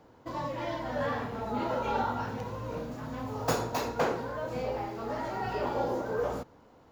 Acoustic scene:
cafe